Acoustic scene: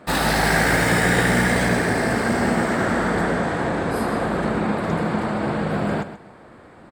street